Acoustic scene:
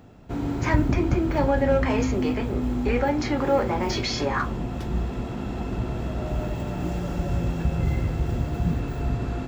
subway